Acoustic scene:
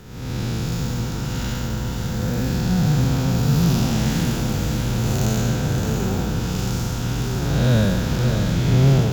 crowded indoor